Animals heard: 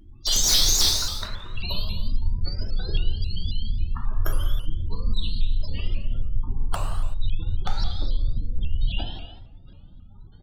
Eastern Wood pewee, Ovenbird, Red-eyed Vireo